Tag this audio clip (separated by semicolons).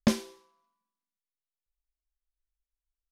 13x3; audix; d6; drum; fuzzy; multi; sample; snare; tama; velocity